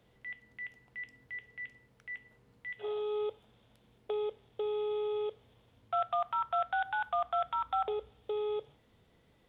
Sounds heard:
telephone, alarm